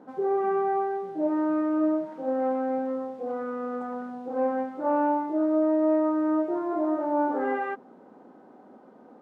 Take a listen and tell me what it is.
concert church yard
We attended a classic concert in a garden of a church, I believe it was in Dordrecht.
church, classic, concert, garden, music, outside